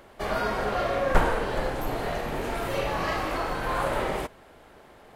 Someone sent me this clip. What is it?
AIRP0RT.
Recorded at Nottingham East Midlands Airport in the Departures lounge during the Aug 06 security alert. A busy Crowd with a tannoy announcement in the background. Recorded on a Edirol R-09 at 44.00 Khz in 16bit mode 23Mb
airport-departures, holiday, tannoy